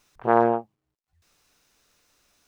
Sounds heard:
brass instrument, musical instrument, music